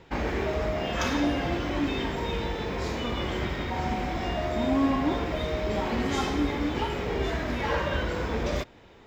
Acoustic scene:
cafe